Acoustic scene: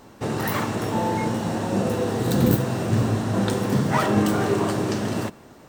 cafe